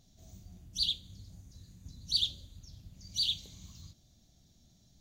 One loud bird in forest
birds forest spring bird nature field-recording birdsong
Nature, Forest